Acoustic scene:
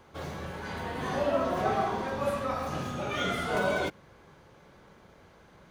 crowded indoor